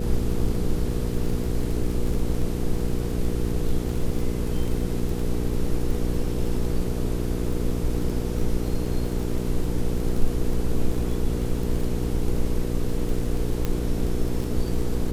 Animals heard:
Black-throated Green Warbler, Hermit Thrush